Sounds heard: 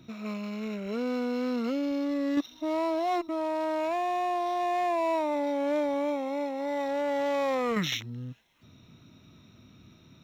singing, human voice